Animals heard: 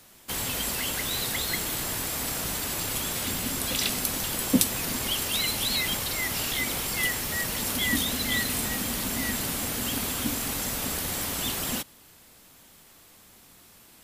African Gray Hornbill, Red-backed Scrub-Robin